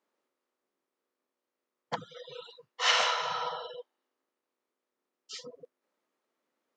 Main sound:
sigh